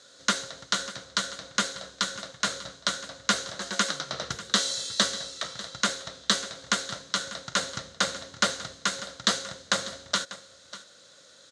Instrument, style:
drum kit, punk